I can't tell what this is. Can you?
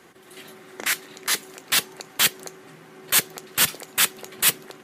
Spray Bottle
The sound of a spray-bottle spritzing water.